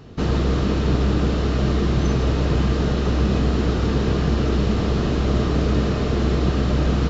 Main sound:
fan